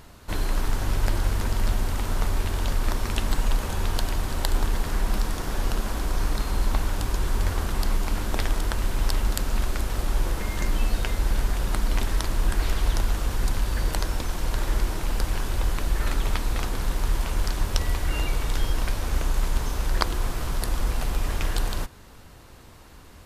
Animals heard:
American Goldfinch, Hermit Thrush, Northern Parula, Red-winged Blackbird